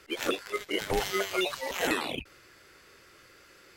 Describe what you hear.
A synthetic voice sound effect useful for a somewhat confused robot to give your game extra depth and awesomeness - perfect for futuristic and sci-fi games.
AI, arcade, artificial, computer, electronic, futuristic, game, gamedev, gamedeveloping, games, gaming, indiedev, indiegamedev, machine, robot, sci-fi, sfx, Speak, Talk, videogame, videogames, Vocal, Voice, Voices